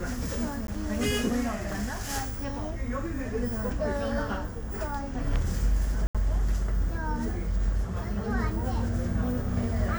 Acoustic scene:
bus